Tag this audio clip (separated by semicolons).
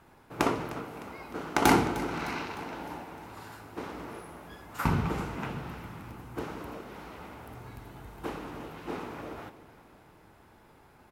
gunpowder; gun-shot; weapon